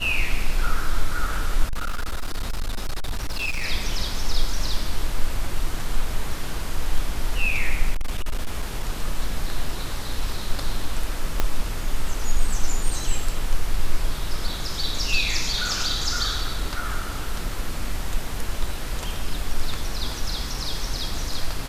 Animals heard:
American Crow, Blackburnian Warbler, Ovenbird, Veery